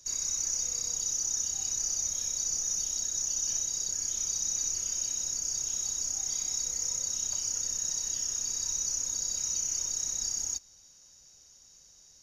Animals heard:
Amazonian Trogon, Buff-breasted Wren, Gray-fronted Dove, Plumbeous Antbird, Ruddy Pigeon, unidentified bird